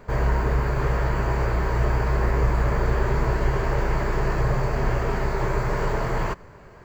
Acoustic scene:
elevator